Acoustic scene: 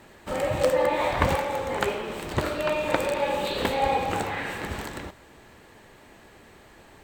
subway station